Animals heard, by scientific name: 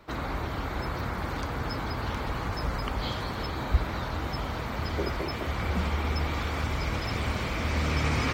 Ornebius kanetataki